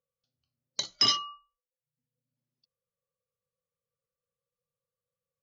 Dropping a spoon in a bowl
Dropping a spoon into a small ceramic bowl
eating, food, spoon, ceramic, bowl